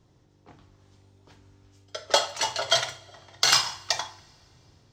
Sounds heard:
cutlery dishes, footsteps